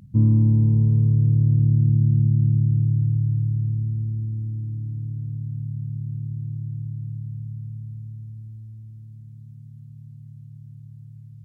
Open A (5th) and D (4th) strings in a chord. Sounds like a D 5th chord when used with E 5th.